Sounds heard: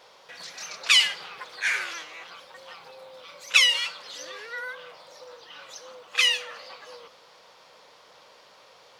bird, wild animals, animal